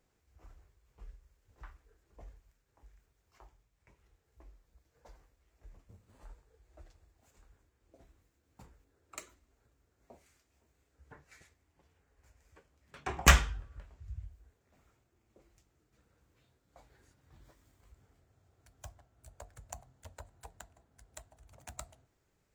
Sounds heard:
door open close, footsteps, keyboard typing, light switch